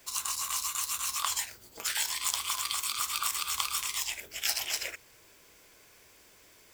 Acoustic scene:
restroom